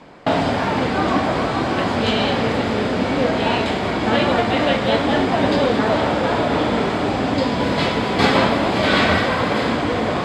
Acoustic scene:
crowded indoor